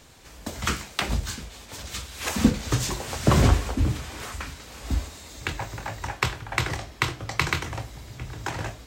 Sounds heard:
footsteps, keyboard typing